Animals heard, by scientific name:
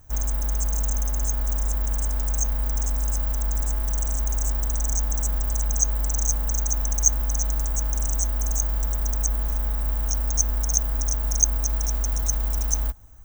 Zvenella geniculata